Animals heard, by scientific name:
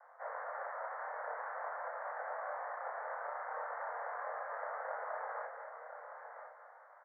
Phaneroptera nana